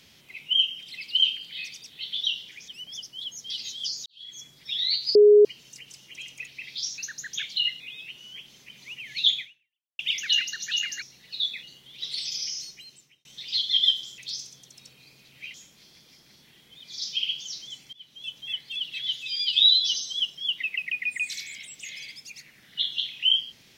A mix of a number of different birds I recorded during a recent field recording session. I am also in the process of uploading lots of dawn chorus which I recorded in May
Bird-Song, Field-recording, Summers-day